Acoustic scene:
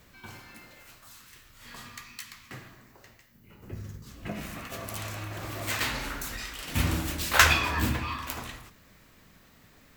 elevator